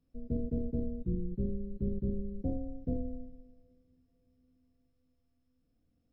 this is a marimba loop which i made (surprise, surprise) with fruity loops.